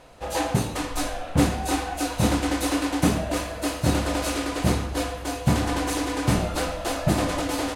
Radio Talk - Stadium - Recording - Soccer - Ambience